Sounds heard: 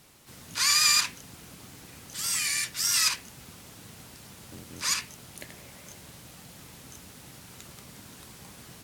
camera, mechanisms